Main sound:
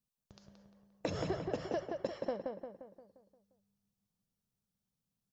cough